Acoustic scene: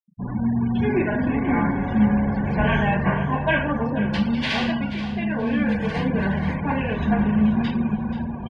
restaurant